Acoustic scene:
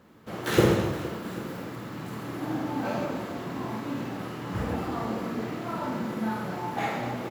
crowded indoor